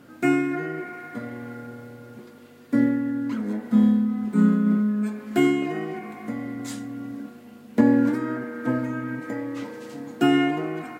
String glide
Uneek guitar experiments created by Andrew Thackray